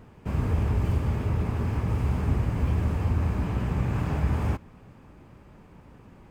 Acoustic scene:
bus